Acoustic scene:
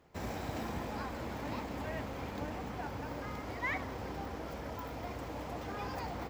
street